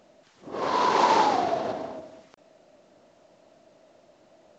Incoming mortar 3
Sound of an incoming mortar round